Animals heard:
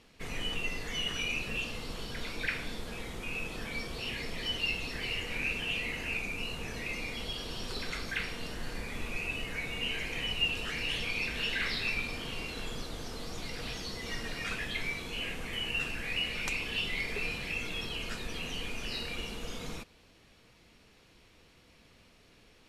Hawaii Amakihi, Iiwi, Omao, Red-billed Leiothrix